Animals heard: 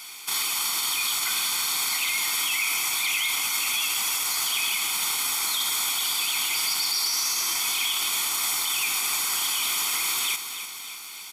American Robin, Black-throated Blue Warbler, Red-eyed Vireo